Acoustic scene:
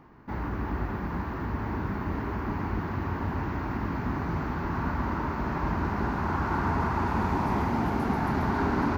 street